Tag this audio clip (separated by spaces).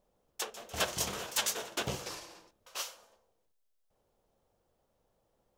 can bang 252basics crash fall collapse steel